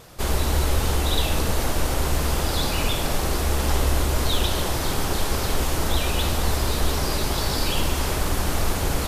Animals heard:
Common Yellowthroat, Ovenbird, Red-eyed Vireo